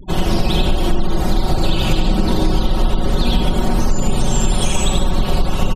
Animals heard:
Blackburnian Warbler, Ovenbird, Red-eyed Vireo